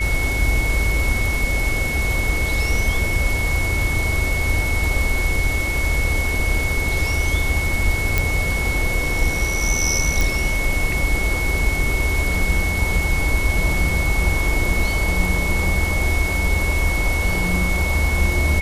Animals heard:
American Goldfinch